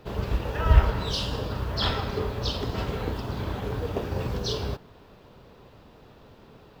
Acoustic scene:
residential area